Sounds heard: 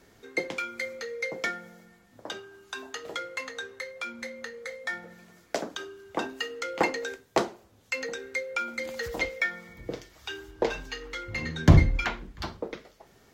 door open close, footsteps, phone ringing